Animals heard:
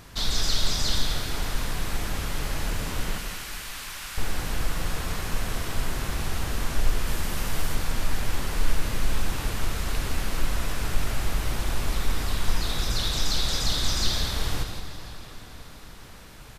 Ovenbird